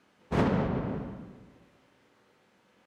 This sample is actually the sound of turning my guitar effect off during a recording. It was treated with epicVerb + stereo enhancement.
bass, boom, hit, processed, reverb